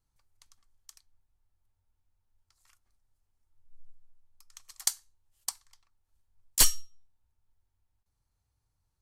Another reload of the beretta m9. recorded with a non-filtered condenser mic.